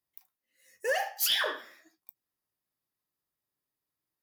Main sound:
sneeze